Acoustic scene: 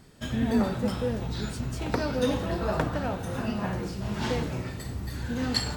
restaurant